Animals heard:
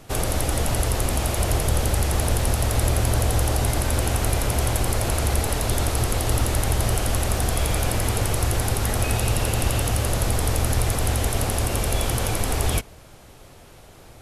Baltimore Oriole